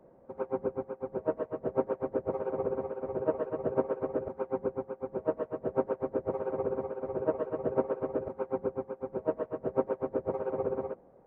ZEF-rastathing 120bpm
A sweet dubby melody, very mental, at 120 bpm on Reaktor.
ambiant, dub, experimental, loop, melody, rythm